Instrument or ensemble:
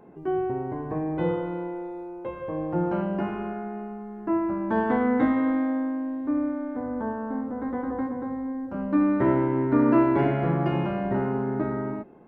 solo piano